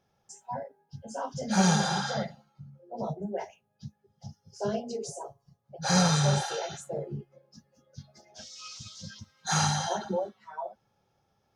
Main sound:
sigh